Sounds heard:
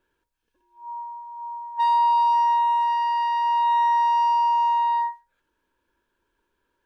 wind instrument and woodwind instrument, musical instrument, music